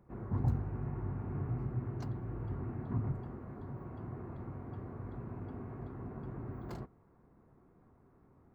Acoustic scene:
car